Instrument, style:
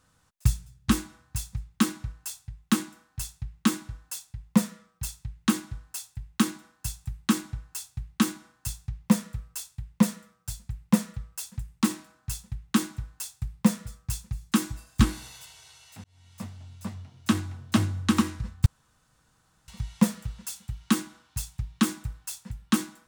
drum kit, pop